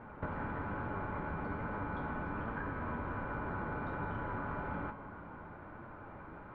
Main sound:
pump